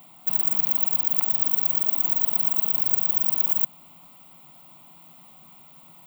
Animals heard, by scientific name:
Conocephalus fuscus